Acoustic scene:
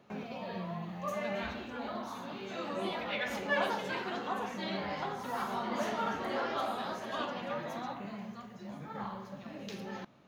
crowded indoor